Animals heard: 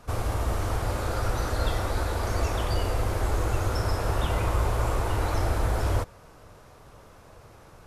Gray Catbird